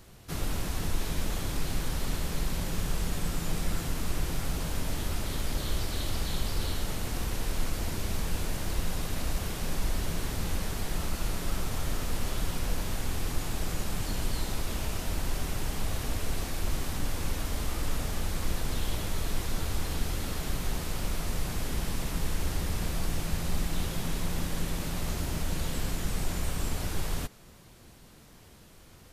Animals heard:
Blackburnian Warbler, Ovenbird